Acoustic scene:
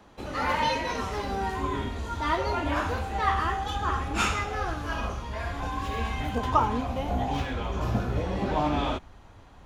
restaurant